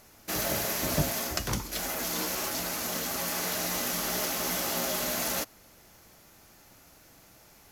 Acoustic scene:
kitchen